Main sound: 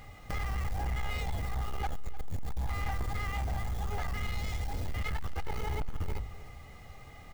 mosquito